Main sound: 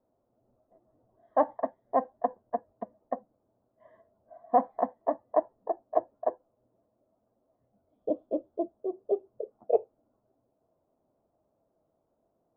laughter